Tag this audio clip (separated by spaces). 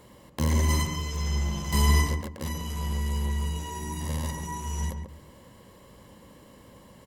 electro riser